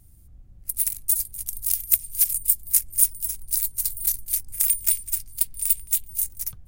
change being rattled
change, trace, yes